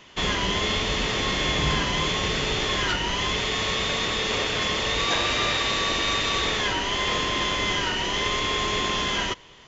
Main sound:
pump